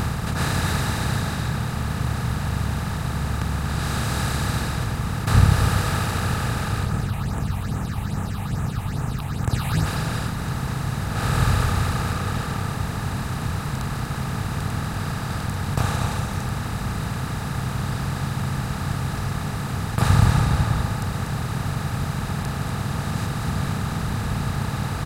Breathing Sighs
Sigh, Breathing, Groaning